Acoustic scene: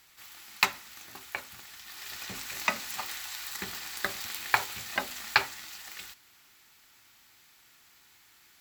kitchen